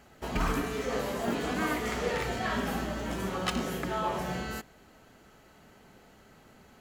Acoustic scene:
cafe